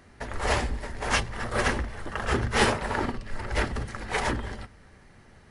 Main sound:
cow moo